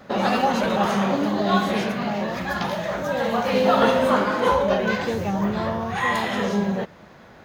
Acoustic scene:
crowded indoor